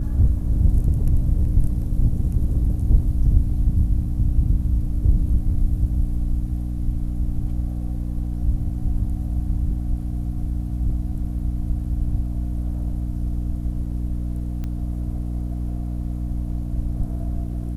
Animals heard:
Canada Goose